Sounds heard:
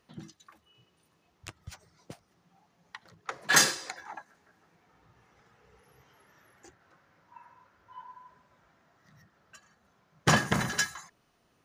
window open close